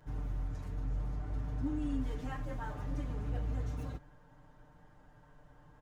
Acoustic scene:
bus